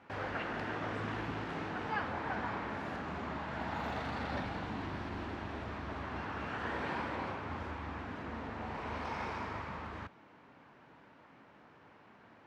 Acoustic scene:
street